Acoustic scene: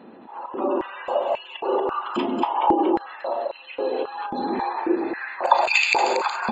cafe